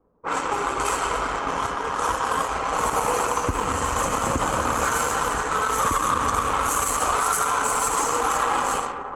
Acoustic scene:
subway station